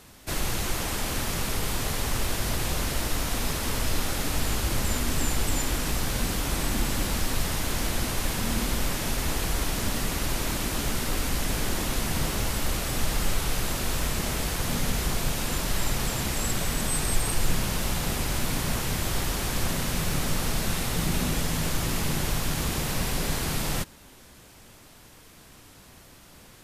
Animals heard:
Golden-crowned Kinglet